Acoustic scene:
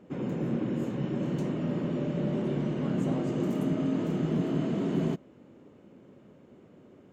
subway